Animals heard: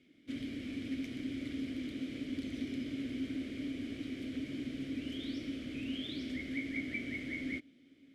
Northern Cardinal